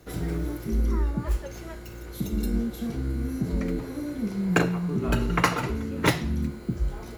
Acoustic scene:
restaurant